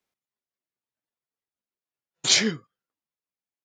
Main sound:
sneeze